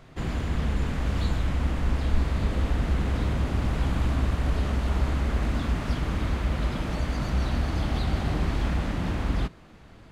Birds, traffic.
20120326